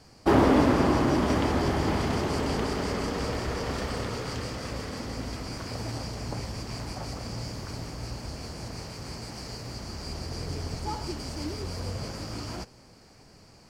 4ch surround recording of a rest area on the Jadranska Magistrala, a coastal road in Croatia near the town of Ploce. It is early afternoon, voices of people on the rest area can be heard, predominantly those of a group of young Slovenian tourists. Cars passing on the road nearby can be heard in the midrange.
Recorded with a Zoom H2. These are the FRONT channels of a 4ch surround recording, mic's set to 90° dispersion.